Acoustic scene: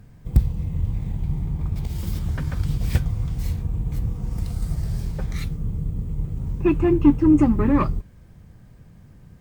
car